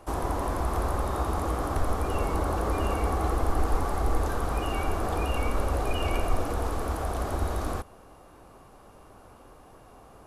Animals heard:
American Robin